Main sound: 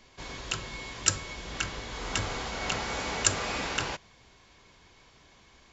valve